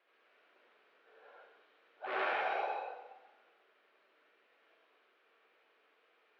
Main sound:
sigh